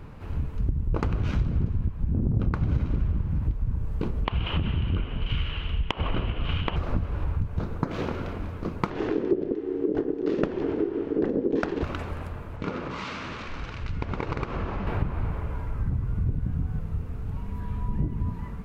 Recorded on November 5th (or thereabouts) from an attic window in Burngreave in Sheffield (UK).